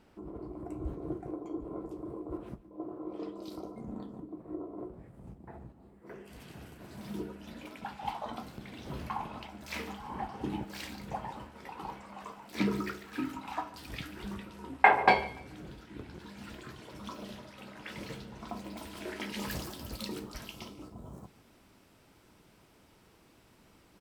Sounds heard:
cutlery dishes, running water